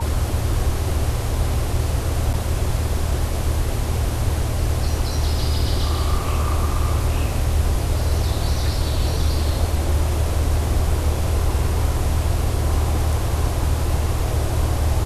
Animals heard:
Common Yellowthroat, Northern Waterthrush